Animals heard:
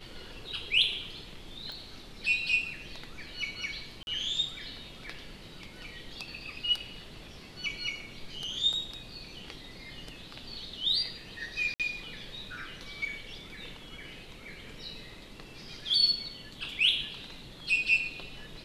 Apapane, Hawaii Amakihi, Iiwi, Northern Cardinal